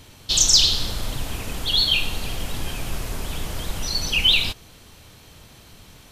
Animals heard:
Ovenbird, Red-eyed Vireo